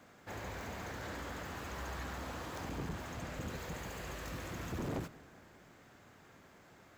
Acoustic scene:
street